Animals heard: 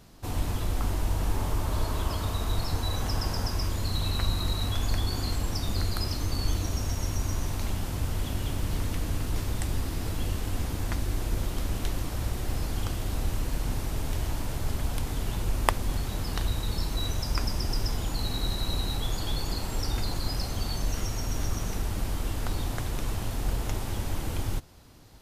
Red-eyed Vireo, Winter Wren